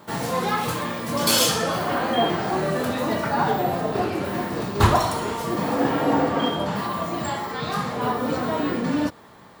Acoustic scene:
crowded indoor